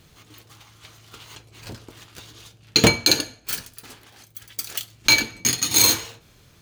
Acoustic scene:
kitchen